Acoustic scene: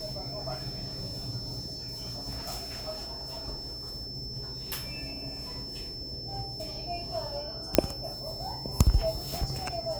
elevator